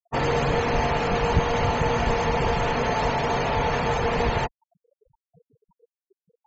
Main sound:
fan